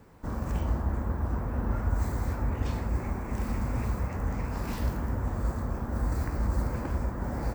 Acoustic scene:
park